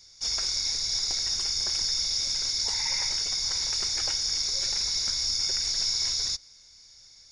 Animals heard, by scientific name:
Boana albopunctata